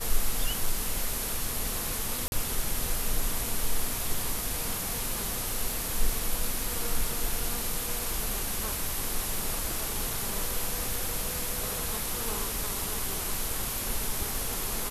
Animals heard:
Hawaii Amakihi